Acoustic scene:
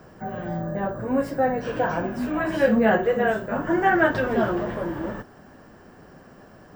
elevator